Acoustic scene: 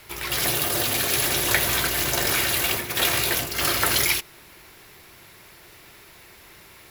kitchen